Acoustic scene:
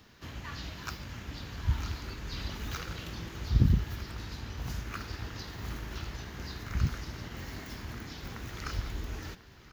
park